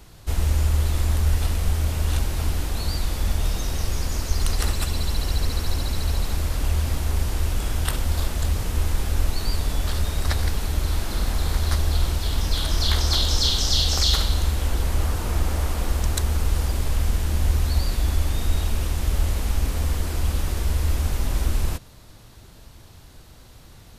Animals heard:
Blackburnian Warbler, Eastern Wood pewee, Northern Parula, Ovenbird, Pine Warbler